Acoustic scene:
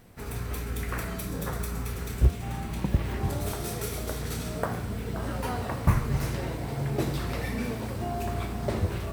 cafe